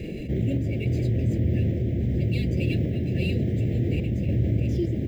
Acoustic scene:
car